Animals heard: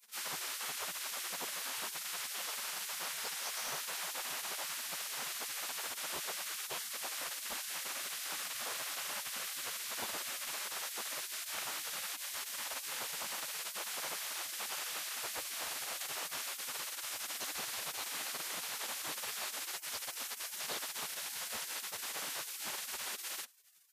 Black-throated Green Warbler, Eastern Wood pewee, Ovenbird